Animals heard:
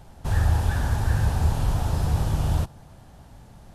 American Crow